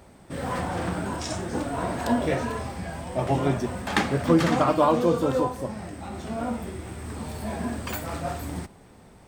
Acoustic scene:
restaurant